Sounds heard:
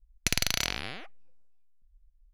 glass